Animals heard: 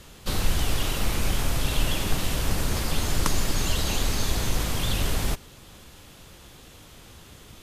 Black-and-white Warbler, Ovenbird, Red-eyed Vireo